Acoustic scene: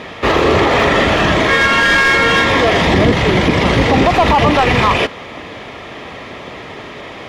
street